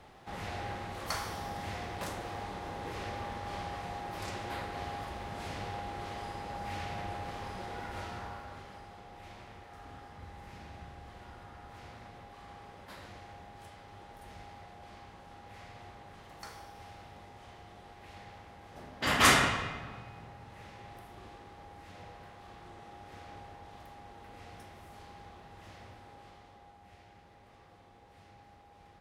The Crossley Gas Engine turning down
Sound from the Crossley Gas Engine while turning down. The engine is located at the Kelham Island Museum in Sheffield. Recorded on May 27, 2018, with a Zoom H1 Handy Recorder.
industrial, engine, gas